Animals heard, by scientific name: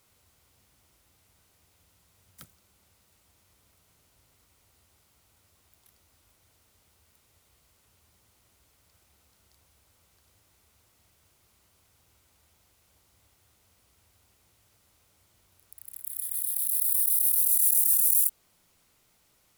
Gomphocerippus rufus